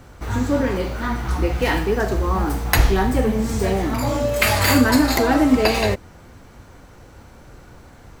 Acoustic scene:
restaurant